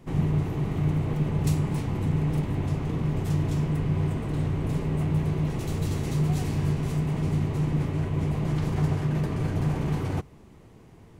Woodman's grocery store ambiance 2
A short but sweet sampling of vents, grocery carts and miscellaneous sounds.
A different grocery store than the one heard in "field recording of a Pick 'n Save grocery store" (12/04/2016).
Recorded 10/03/2015.
air, ambience, ambient, carts, environment, field-recording, grocery, mechanical, metal, produce, repetitive, urban, vents